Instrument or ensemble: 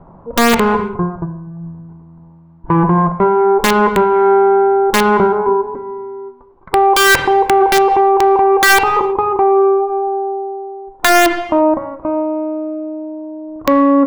acoustic guitar